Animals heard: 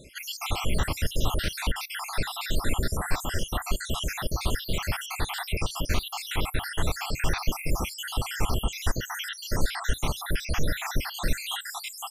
Red-eyed Vireo